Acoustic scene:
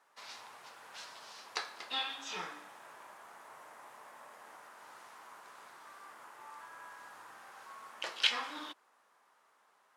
elevator